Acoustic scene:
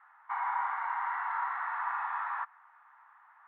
subway